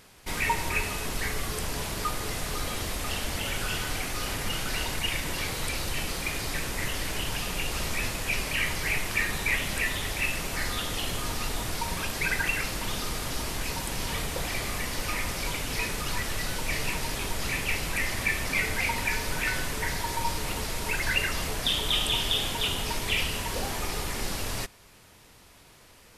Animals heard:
Yellow-whiskered Greenbul